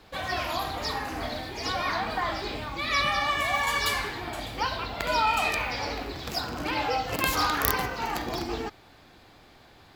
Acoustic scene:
park